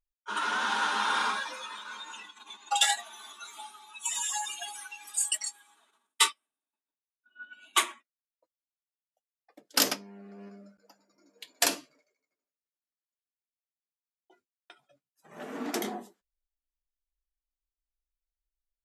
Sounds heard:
coffee machine, wardrobe drawer open close